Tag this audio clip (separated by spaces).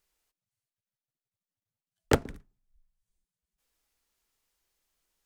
gun drop hit Impact